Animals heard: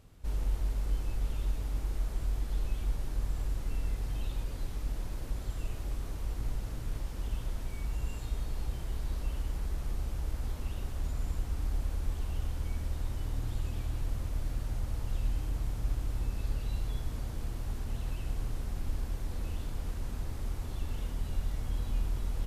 Golden-crowned Kinglet, Hermit Thrush, Red-eyed Vireo